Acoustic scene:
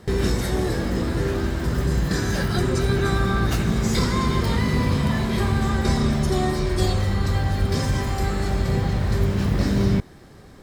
street